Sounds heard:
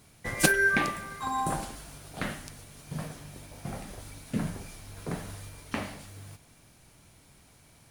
footsteps, phone ringing